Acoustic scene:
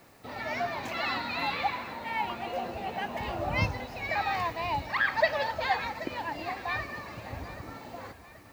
residential area